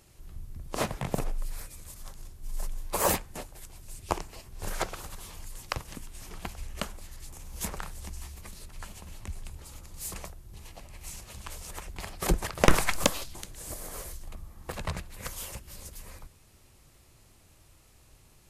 tying shoelaces
loop, swoop, and pull.
shoelace, shoes, sneakers, tying, untied